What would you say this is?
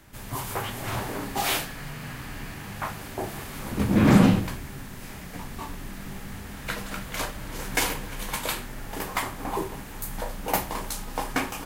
Sound of different first aid stuff